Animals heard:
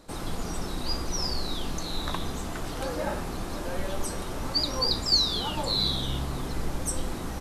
Rufous-collared Sparrow